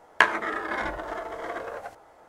essen mysounds manei
one marble rolling on the table
Essen, germany, mysound, object